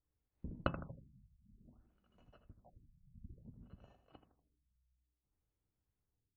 stone on stone
stone dragging on stone
grinding, concrete, stone